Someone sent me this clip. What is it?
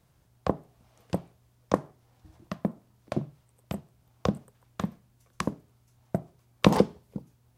High-heeled shoe heavy weight